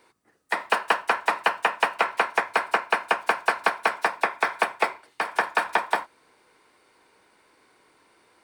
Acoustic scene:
kitchen